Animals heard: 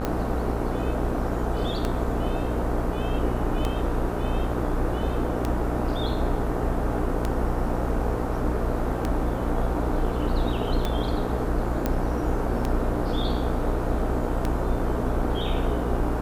Blue-headed Vireo, Brown Creeper, Common Yellowthroat, Purple Finch, Red-breasted Nuthatch